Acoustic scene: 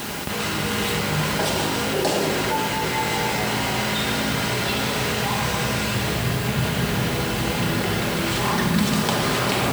elevator